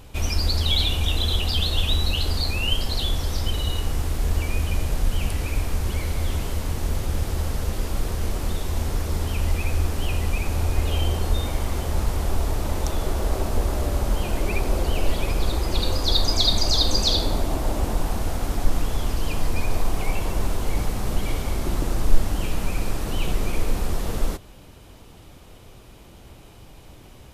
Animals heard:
American Robin, Hermit Thrush, Ovenbird, Purple Finch